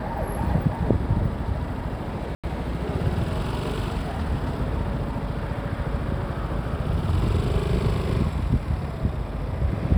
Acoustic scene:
residential area